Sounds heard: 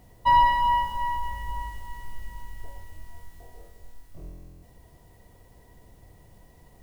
piano, keyboard (musical), musical instrument, music